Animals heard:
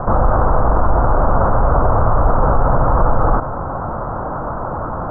Winter Wren